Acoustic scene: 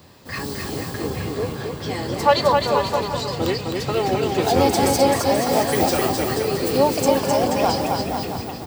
car